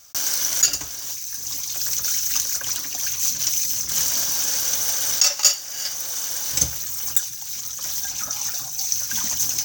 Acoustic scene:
kitchen